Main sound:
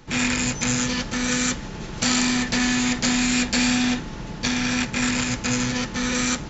slide rail